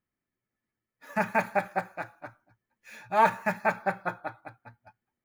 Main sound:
laughter